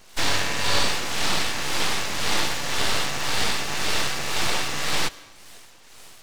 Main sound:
pump